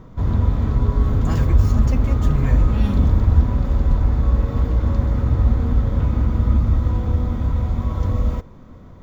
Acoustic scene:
car